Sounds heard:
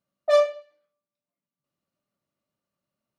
brass instrument, musical instrument, music